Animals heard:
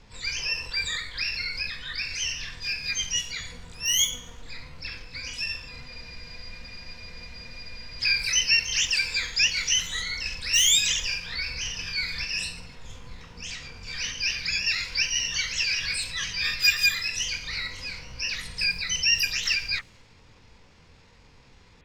Iiwi, Red-billed Leiothrix